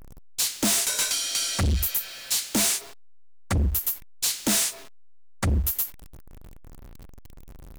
beat125bpm
125, bpm, drumloop, loop, Maschine